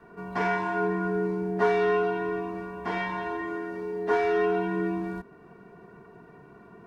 Bled Mad Church Bells
h1 zoom. Bells just keeping ringing for many minutes.Starts win one ring and then another one. Stopped recording after a few minutes.